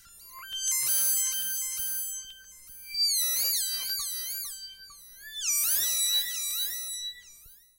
QUILTY - Bonechillin' Pads 008
I forgot about these samples, and they were just sitting in the FTP until one day I found them. I erased the hard copies long ago, so I can't describe them... I suppose, as their titles say, they are pads.